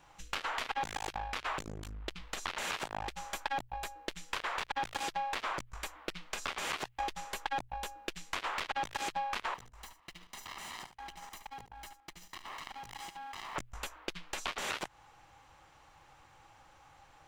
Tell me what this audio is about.
Distorted karaoke machine loop 1
Playing the yocto drum machine through a busted karaoke machine I found at a flea market. Very distorted sound, should loop perfectly, 8 bars. First loop
808, bass, beat, circuitbending, distortion, diy, drum, electronic, electronics, glitch, karaoke, lofi, loop, machine, mod, noise, percussion, yocto